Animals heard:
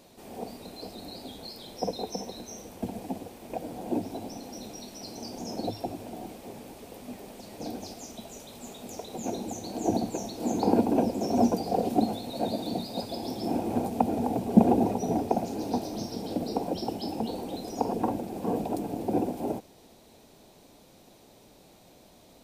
Brown Woodland-Warbler, Cinnamon-chested Bee-eater